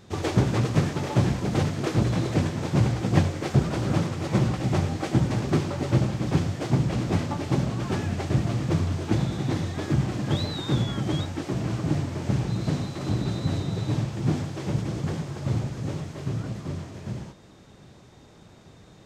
batucada carnival Berlin
Samba batucada at the Berlin Carnival of Cultures (Karneval der Kulturen). Zoom H2